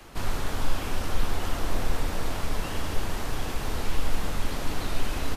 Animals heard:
Red-eyed Vireo